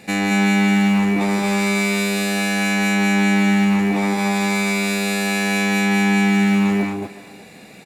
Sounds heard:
engine